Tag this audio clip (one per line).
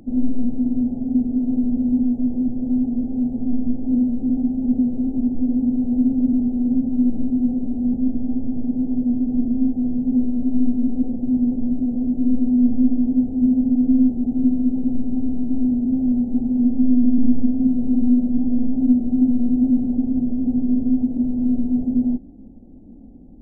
terrifying
horror-fx
horror-effects
horror
ghost